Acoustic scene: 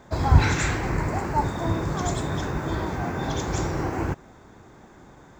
park